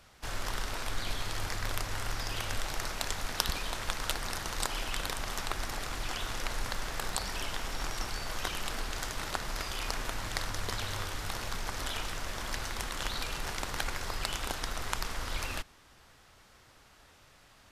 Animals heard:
Black-throated Green Warbler, Red-eyed Vireo